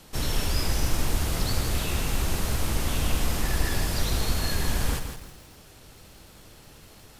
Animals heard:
Black-throated Green Warbler, Blue Jay, Red-eyed Vireo